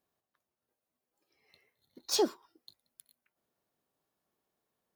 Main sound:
sneeze